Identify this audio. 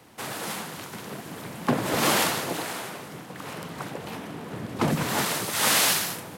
Boat waves 2
boat, ambience, sea, waves, field-recording